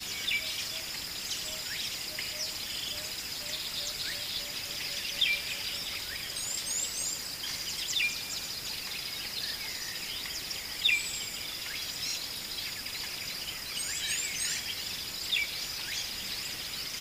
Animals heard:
Red-cheeked Cordonbleu